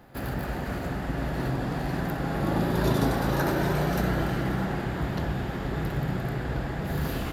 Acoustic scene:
street